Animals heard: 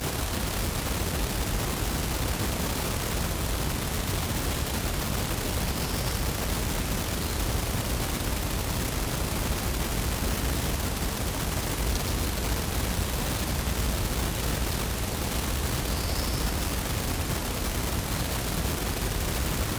Black-throated Blue Warbler